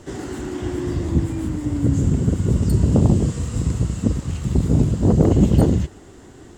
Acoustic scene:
street